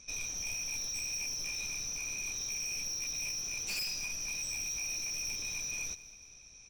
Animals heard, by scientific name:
Dendropsophus minutus